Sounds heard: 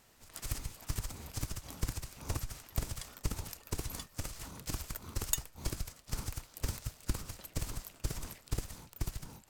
livestock and farm animals and working animals, animal